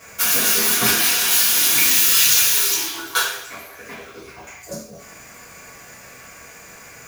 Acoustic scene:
restroom